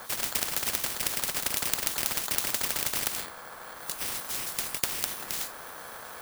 Waving around and throwing a book at different speeds. The book is a 350 page paperback called "In The Land of Invented Languages" by Arika Okrent, in case you were wondering. Recorded on my Tonor TC30 USB condenser microphone.
air, book, book-throwing, flip, flipping-pages, page, paper, paperback, sheets, throw, throwing-paper, turn, turning, waving-paper